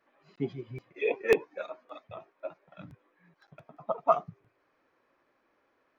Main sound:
laughter